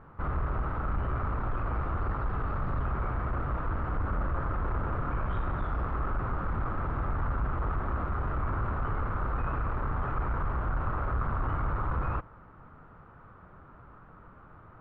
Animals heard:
Gray Catbird